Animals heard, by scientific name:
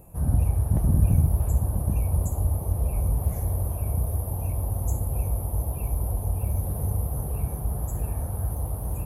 Neoconocephalus triops